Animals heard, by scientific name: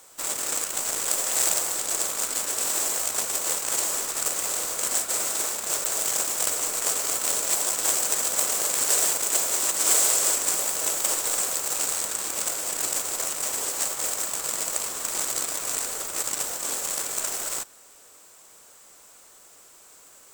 Platycleis albopunctata